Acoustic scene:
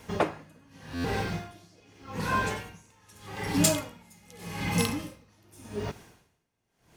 restaurant